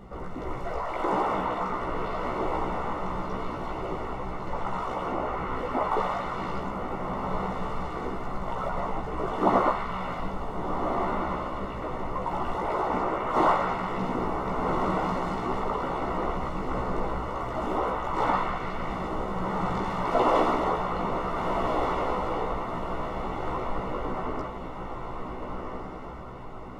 Foggy beach - gentle waves
Recorded on Zoom H2 on tripod at shoreline. Very foggy day- always lovely because it kills any distant sounds like traffic or people! Very calm, wind 1 m/s (inaudible), gentle waves washing onto the shore, some gravel sounds.
waves, field-recording, stereo, water